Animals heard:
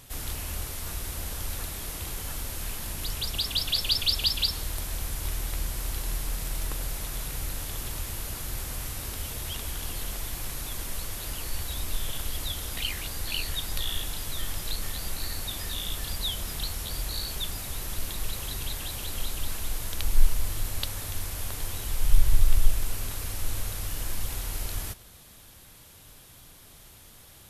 Erckel's Francolin, Eurasian Skylark, Hawaii Amakihi